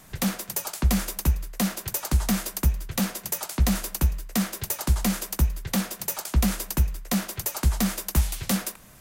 Spyre Break 25
Punchy off-beat break. Made in Bitwig studio.
174bpm, 25, break, dnb, drum, electronic, punchy, sequenced